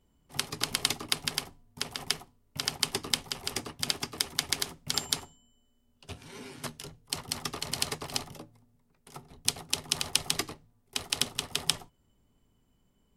loading a typewriter with paper and typing a few lines of gibberish.
recorded with rode podmic.